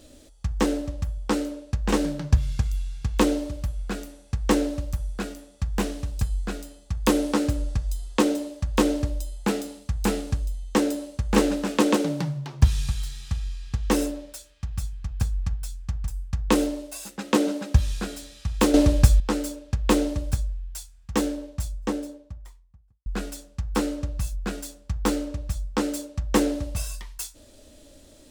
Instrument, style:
drum kit, rock